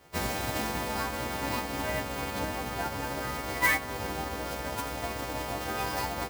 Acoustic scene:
street